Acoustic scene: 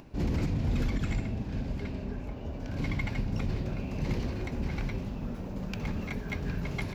bus